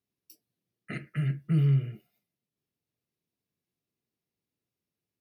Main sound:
throat clearing